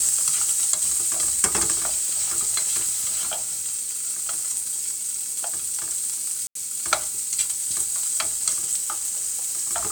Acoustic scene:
kitchen